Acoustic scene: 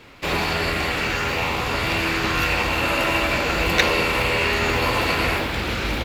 residential area